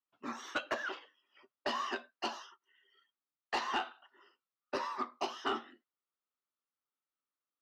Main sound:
cough